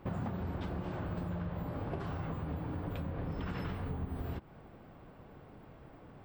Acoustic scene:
bus